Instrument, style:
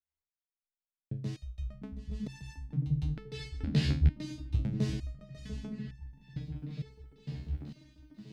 drum kit, pop